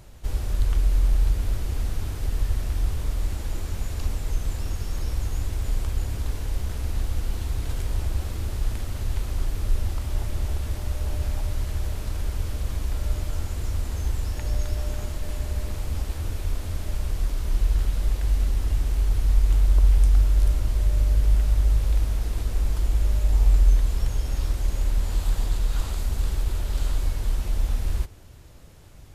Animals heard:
Black-and-white Warbler